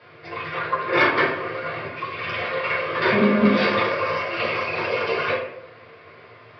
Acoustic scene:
kitchen